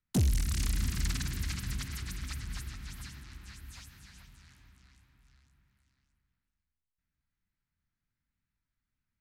A decisive bassdrum that you hear mostly in dance related music. Specially around breaks and such places.
140, 4, bang, bars, boom, bpm, break, climax, club, dance, downlifter, drop, electro, hardcore, house, trance